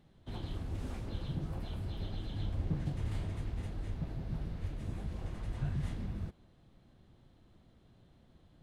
Walking through a moving train passenger wagon. Yurty - Krasnoyarsk
Moving through train corridors. Ambient in the restaurant wagon, people passing, cell phone noises from other cabins. Very distant chatter. Recorded with Tascam DR-40.
corridor, train, catter, wagon, mobile-phone, field-recording, trans-siberian